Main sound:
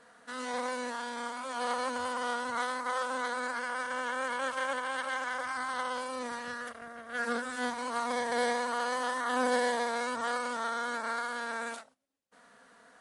insect buzz